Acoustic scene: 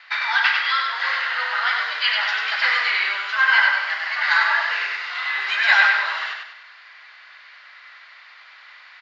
cafe